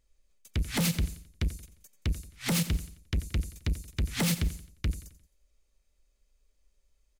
Dubstep Drum Loop(140bpm)
140, 140bpm, dub-step, dubstep